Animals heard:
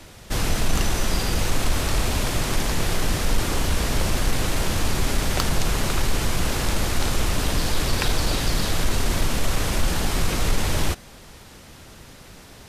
Black-throated Green Warbler, Ovenbird